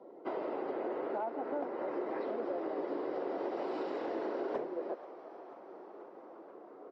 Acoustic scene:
residential area